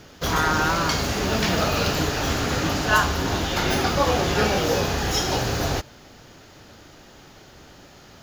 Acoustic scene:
crowded indoor